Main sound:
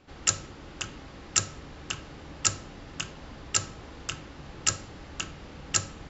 valve